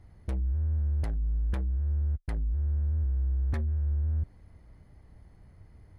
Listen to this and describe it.
DeepBassloop3 LC 120bpm
Electronic Bass loop